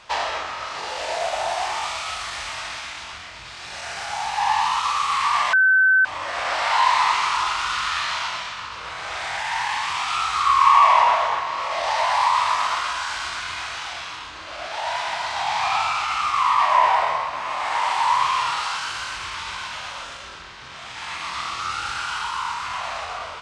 Curtains Stretchedx14 OctDown EQverb
Had another go at stretching this sound:
There is definetely a screming ghost in there!
After my first attempt I decided that I should stretch it a bit more, so I went for 14x. Also shifted to one octave lower, EQed to remove the high frequencies and add a touch of echo and reverb.
After stretching 14x the sound was too long so I cut it to about 1/2 of the resulting size.
artificial, fear, ghost, horror, paulstretch, remix, scary, scream, spooky, strange, streched, voice